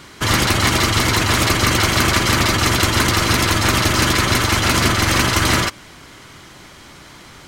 Peugeot 205 MKH70 total
Walk around a stationary running Peugeot 205 XS '88 using a DR100 and MKH70.
For everyone who loves organic sounding machines like me. Music.
Car, exterior, Interior, Peugeot, stationary